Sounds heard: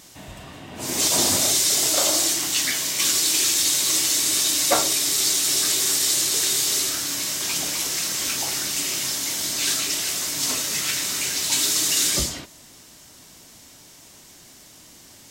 running water